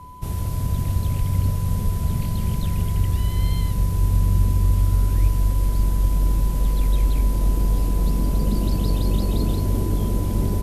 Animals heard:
Eurasian Skylark, Hawaii Amakihi